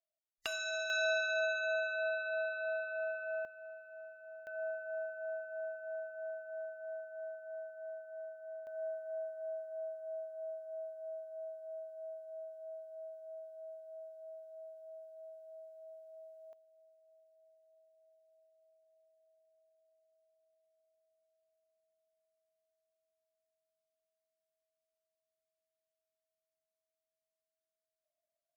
Bronze Bell 2
A stereo recording of a bronze bell (rescued clock bell) struck with a wooden striker. Long decay. Rode NT 4 > FEL battery pre-amp > Zoom H2 line in.